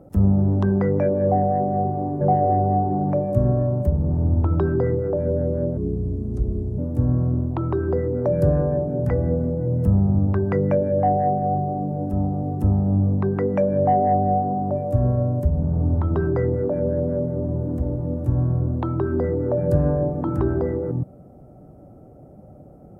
85 BPM Lofi Melody Loop
Lofi Melody leftover from one of the official sample packs i'm gearing up to release.